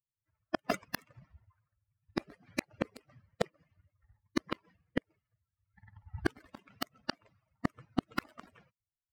Content warning
I made the recording in the town of Denholm in Scotland. In the recording you can hear fireworks, firecrackers. You can also hear the sounds of conversations in the crowd, screams of children, the sounds of a burning fire.On November 5 this year people across the UK light bonfires, let off fireworks, and burn effigies of a man named Guy Fawkes. The reason we do this is because it’s the anniversary of the Gunpowder Plot (1605); a failed attempt to blow up the Houses of Parliament in London by a group of dissident Catholics.
explosion, rockets, fire-crackers, boom